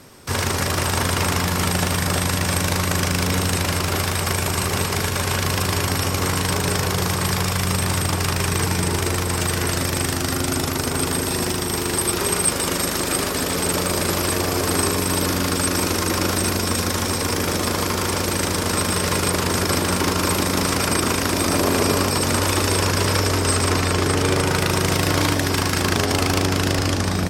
Operating a Plate Compactor
The operation of a Plate Compactor to compress some stone.
Compactor, Idling, Machine, Plate, Stone